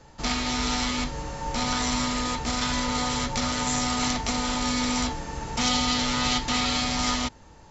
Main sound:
slide rail